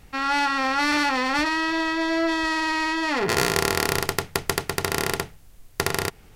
Squeaky creaking door
I closed my door a few times and recorded the noise it was making.
field-recording, old, open, wood